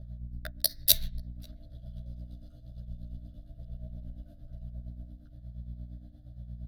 Soda Opening
Opening up a can of Sprite. You can hear the carbonation after opening!
bottle, cola, fiz, fizz, decompression, carbonation, coca, sprite, can, pepsi, open, a, crack, sound, Coke